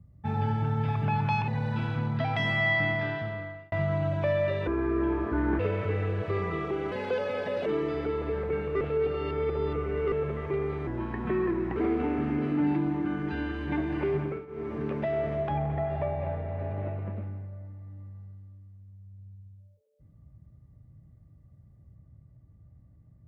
Peaceful Ambiance Music
A short peaceful background ambiance music.
peace, guitar, ambient, bass, calming, music, happy, tranquil, song, calm, background, ambiance, peaceful